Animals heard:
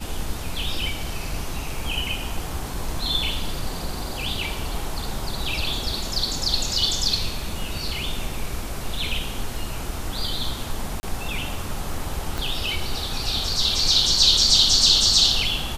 American Robin, Black-throated Blue Warbler, Ovenbird, Pine Warbler, Red-eyed Vireo